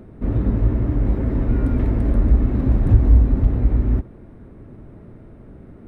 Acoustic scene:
car